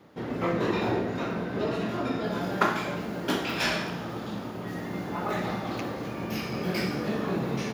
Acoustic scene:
restaurant